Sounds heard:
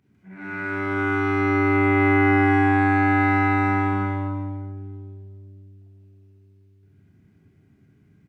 bowed string instrument, musical instrument, music